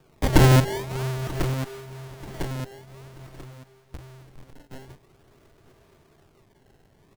Good day. This atmosphere, texture sound make by Synth1. Hope - you enjoy/helpful
gamesound, gameaudio, fx